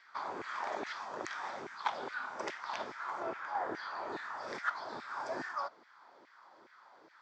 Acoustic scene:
park